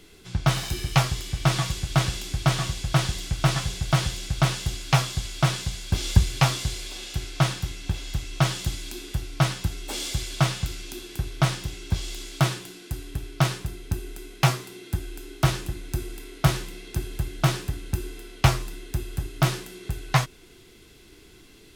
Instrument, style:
drum kit, rock